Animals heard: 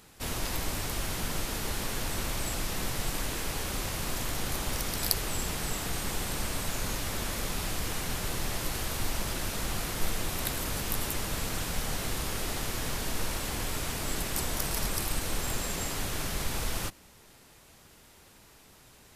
Golden-crowned Kinglet